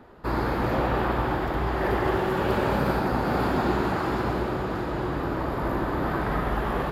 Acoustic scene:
street